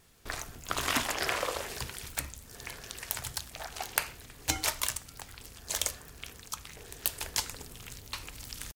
Pumpmkin Guts Squish 4
Pumpkin Guts Squish
guts, squish, pumpkin